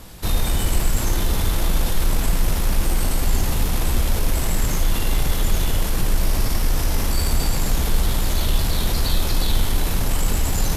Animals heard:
Black-capped Chickadee, Black-throated Green Warbler, Hermit Thrush, Ovenbird